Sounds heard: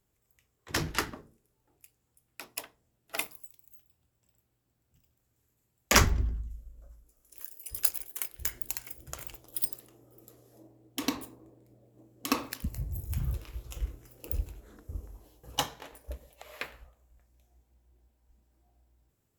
door open close, footsteps, keychain, light switch